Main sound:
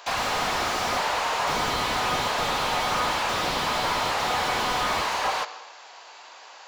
slide rail